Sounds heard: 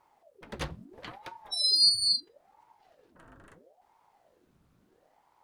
door, domestic sounds and home sounds